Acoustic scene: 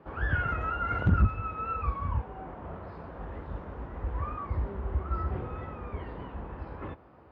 residential area